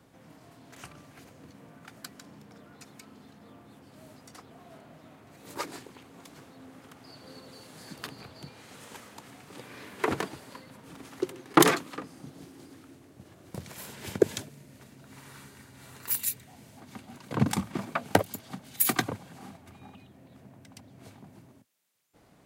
Walking along a gravel path on the sea-shore to my car and packing up, there was a house near by, as I turned the mic sideways to fit in the back of the car I could suddenly hear someone inside the house playing the piano, just audible, I paused and listened, then put the gear in the boot while it was running.